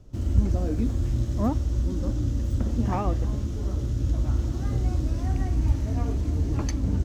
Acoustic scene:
crowded indoor